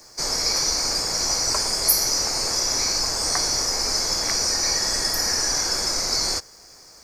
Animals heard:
Amazonian Barred-Woodcreeper